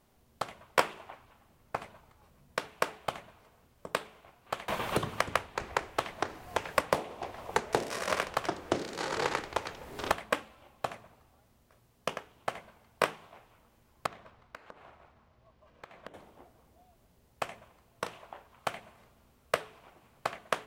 Fireworks recorded with laptop and USB microphone as an airplane flys over. Lots of people take their planes up to watch the fireworks.